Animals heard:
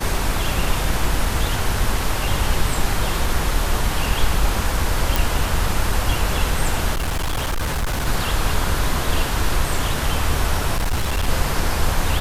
Red-eyed Vireo